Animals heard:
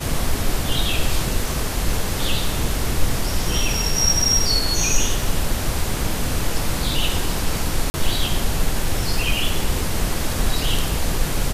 Black-throated Green Warbler, Red-eyed Vireo